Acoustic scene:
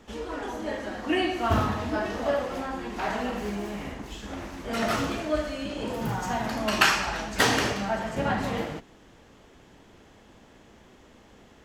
crowded indoor